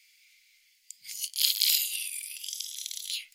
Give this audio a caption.
Part of the sounds being used in The Lingering video game coming soon to PC. Created using Audacity and raw voice recording.